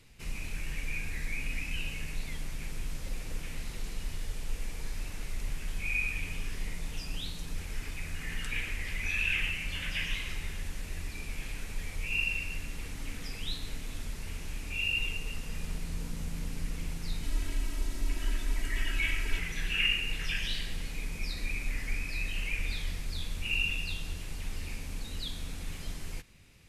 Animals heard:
Apapane, Iiwi, Omao, Red-billed Leiothrix